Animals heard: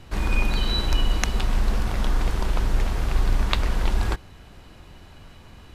Hermit Thrush